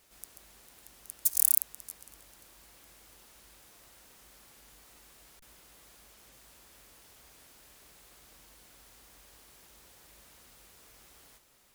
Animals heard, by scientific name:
Omocestus petraeus